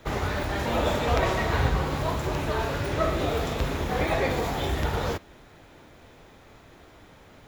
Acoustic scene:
subway station